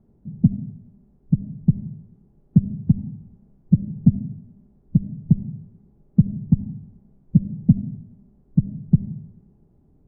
Simple heart beat sound I made for anyone to be able to use in any project 100% free.